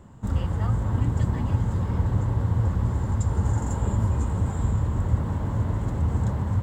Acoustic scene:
car